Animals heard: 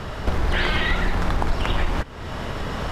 Red-eyed Vireo, Unknown Mammal